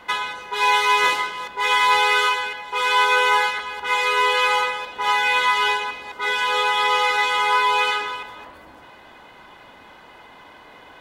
Car alarm honking horn in parking garage